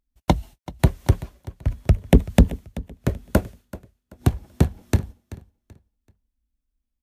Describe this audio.
hit-tap-strike-cardboard-box-13-times
10.25.16: Thirteen strikes with my hand on an empty cardboard box (formerly a 12-pack of soda)
box, recording, wood